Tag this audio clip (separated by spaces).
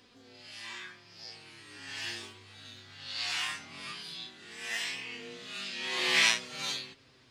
experimentalaudio f13 metallic FND112 robot noise